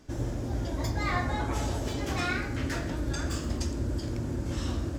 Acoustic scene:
restaurant